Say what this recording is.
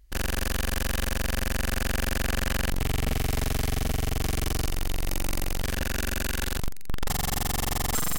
Glitch collection
A series of interesting glitches made in audacity
digital, glitch, noise, sound-design